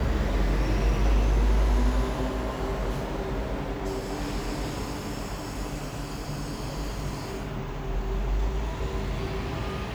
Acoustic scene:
street